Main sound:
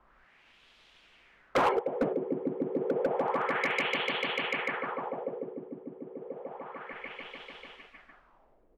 cough